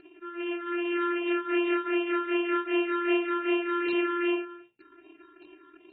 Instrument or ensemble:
baroque bass recorder